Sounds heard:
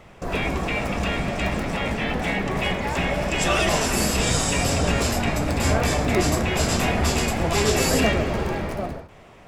crowd, human group actions